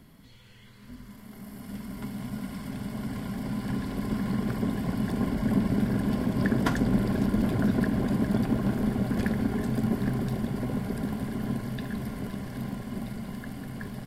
kettle quickboil
Sound of a flat plate kettle coming to the boil after recently being boiled, microphone pointing towards the spout - featuring clear bubbling and fizzing of boiled water.
Recorded using a Zoom H1 with the built in stereo microphones.
boil, coffee, field-recording, kettle, kitchen, tea